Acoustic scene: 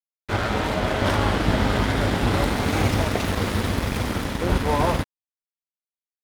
street